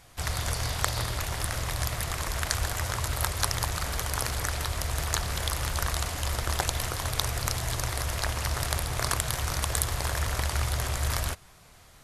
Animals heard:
Ovenbird